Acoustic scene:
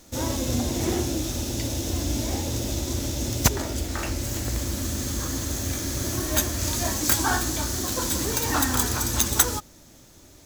restaurant